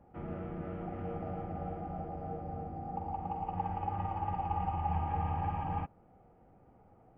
abyss pad
A underwater feel dark effect pad
dark, tech